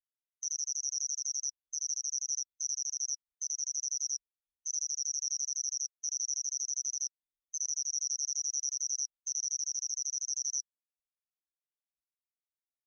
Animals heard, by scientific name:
Svercus palmetorum